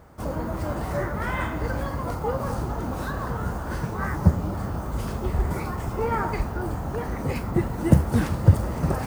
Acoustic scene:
park